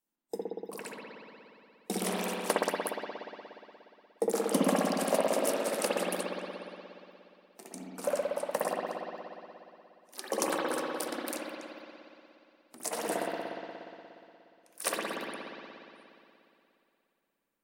bottled water
water in bottle
recorded by xiaomi lite A2
edited in audacity
free, splash, water, bottle, splashing, plastic